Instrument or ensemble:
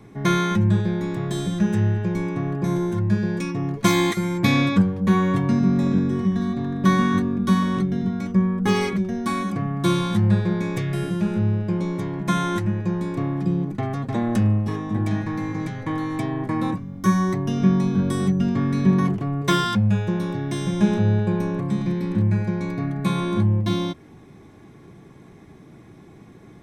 acoustic guitar